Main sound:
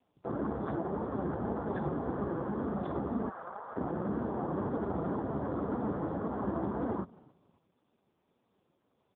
valve